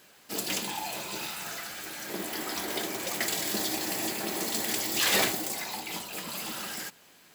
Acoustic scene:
kitchen